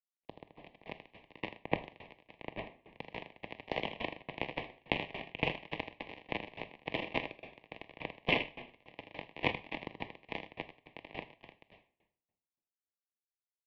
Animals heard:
Boat-billed Flycatcher